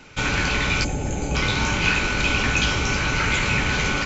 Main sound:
pump